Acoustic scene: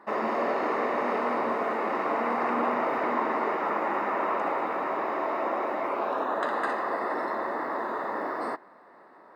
street